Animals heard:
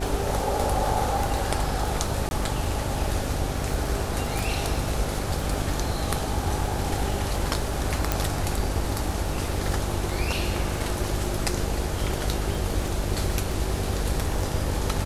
Great Crested Flycatcher